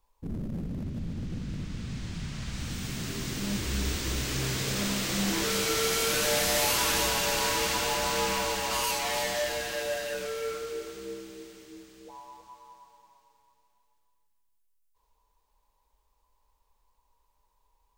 A fast building white noise with added filter sweep and fade-out, layered with a pulsating synthesized bass tone with a slow attack and an affected decay.
Attack, Sweep, Atmospheric, Filter-sweep, Synthesizer, Synth, Noise, White-noise, Atmosphere, Harsh, Bass, Filter